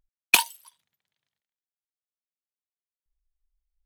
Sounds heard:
shatter, glass